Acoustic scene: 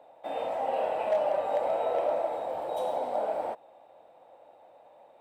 subway station